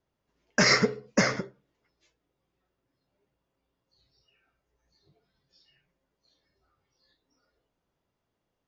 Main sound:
cough